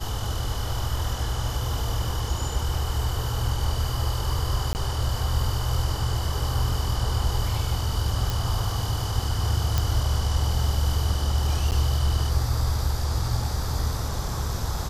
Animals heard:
Cedar Waxwing, Gray Catbird